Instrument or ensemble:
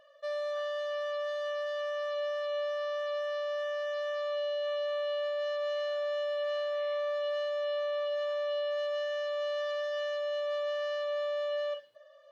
baroque soprano recorder